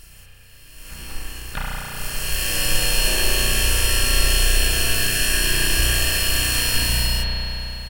broken bulb
Short stereo recording of a malfunctioning light bulb. It's making very unpleasant sound. I have increased and decreased volume on the recorder during the recording.
After recording I switched the light off and when switching on it didn't work already :D
Recorded with Sony PCM D50.
broken, bulb, buzz, buzzing, electric, electricity, power, unpleasant, unprocessed